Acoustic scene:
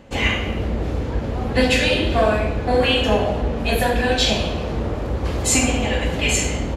subway station